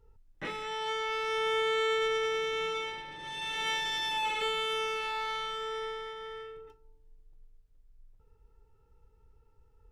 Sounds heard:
bowed string instrument, musical instrument, music